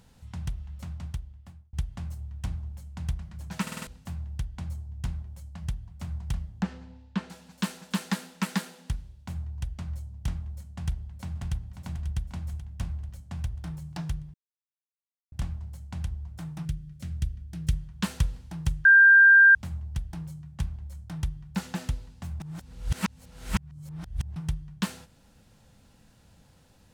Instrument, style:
drum kit, jazz